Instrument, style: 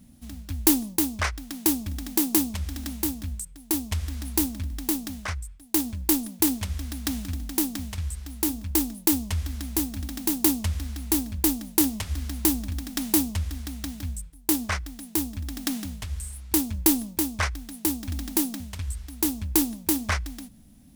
drum kit, latin